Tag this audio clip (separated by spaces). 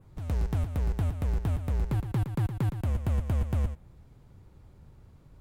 distorted happy-hardcore loop synth